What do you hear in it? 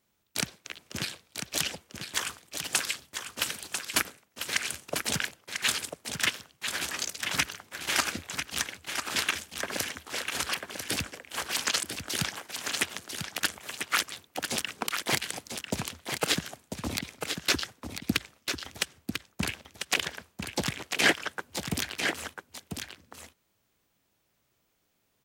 footsteps-mud
field-recording, footsteps